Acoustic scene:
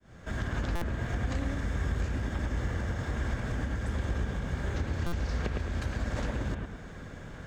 residential area